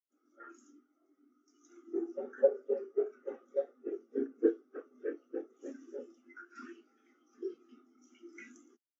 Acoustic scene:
restroom